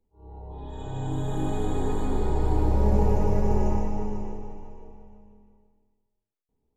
Magical portal open
Fantasy magical portal tone. Could be used to portray a dark or slightly strange portal/world, or used as a magical appear sound.
Fantasy, Magical